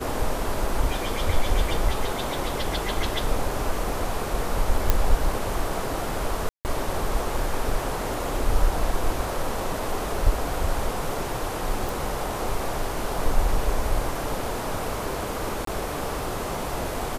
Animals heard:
Steller's Jay